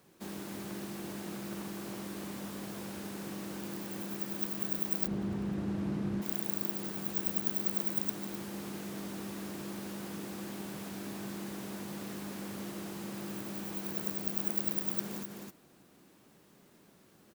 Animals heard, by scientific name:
Parnassiana parnassica